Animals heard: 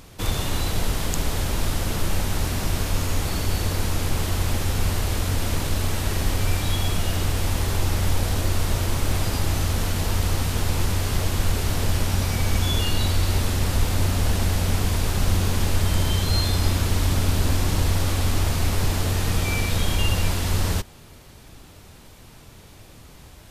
Black-throated Green Warbler, Hermit Thrush